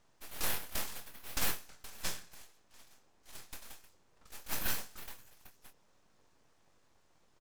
TCR Soundscape HCFR JulesLP-clement
France, Pac, Soundscapes